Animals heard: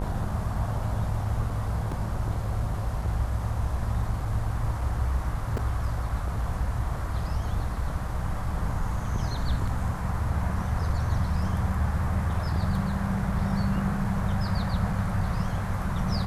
American Goldfinch